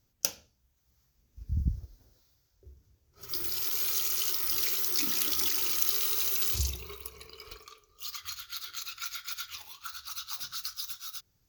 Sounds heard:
light switch, running water